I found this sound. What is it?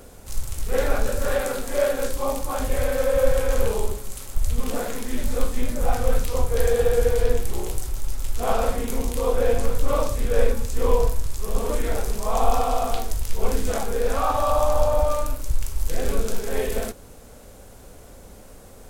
Mexican federal police hymn on rain
hymn, mexico